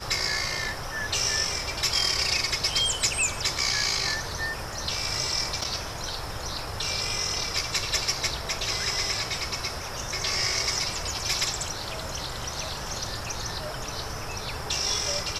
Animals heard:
Helmeted Guineafowl